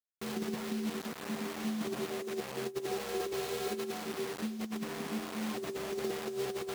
dark atmosphere
ambient, dark-atmosphere, dub-step, fx, techno